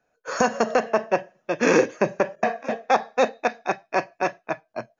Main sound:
laughter